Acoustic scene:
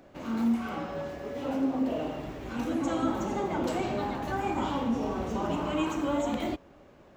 subway station